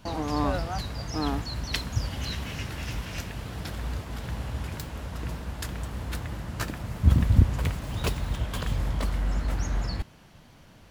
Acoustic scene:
park